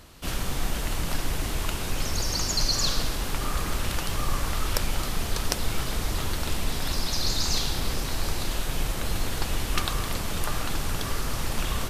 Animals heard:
American Crow, Chestnut-sided Warbler